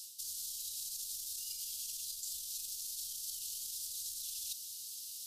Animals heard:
Hermit Thrush, Red-eyed Vireo